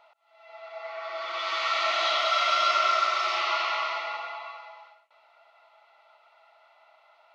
Another version of "magic", something long and swishy.